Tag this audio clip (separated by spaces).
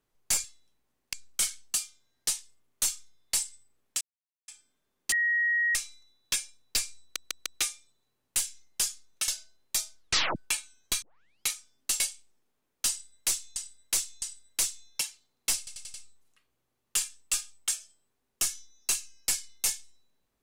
Battle Fantasy Fight Medieval Sci-Fi Sword